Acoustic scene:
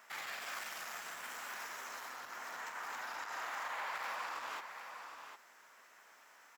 street